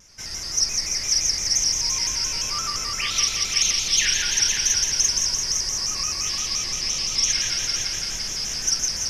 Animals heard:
Amazonian Motmot, Black-faced Antthrush, Gray Antbird, Hauxwell's Thrush, Screaming Piha